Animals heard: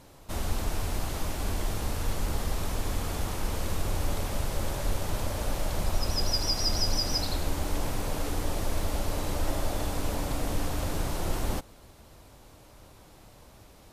Black-capped Chickadee, Yellow-rumped Warbler